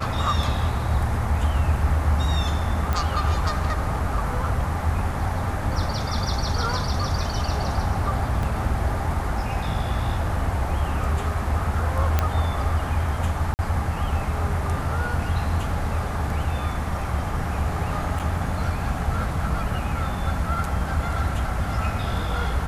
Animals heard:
Blue Jay, Canada Goose, Red-winged Blackbird, Swamp Sparrow